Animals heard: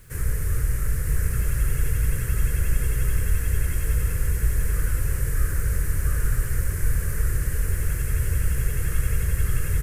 American Crow, Red-breasted Nuthatch